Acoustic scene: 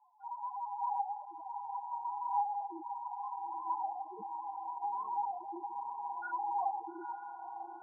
bus